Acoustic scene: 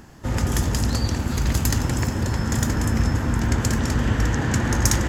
residential area